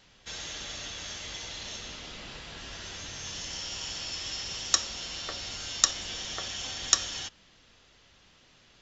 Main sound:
valve